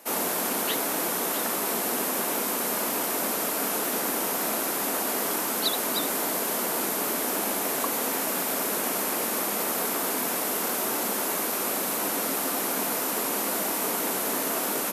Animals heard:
Gray-crowned Rosy-Finch